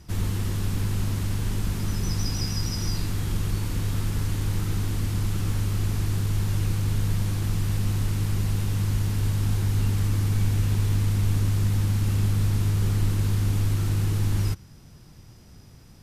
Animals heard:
Hermit Thrush, Yellow-rumped Warbler